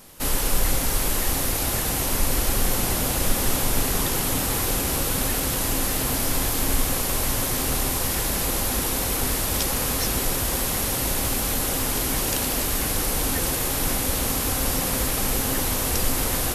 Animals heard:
Erckel's Francolin, Hawaii Amakihi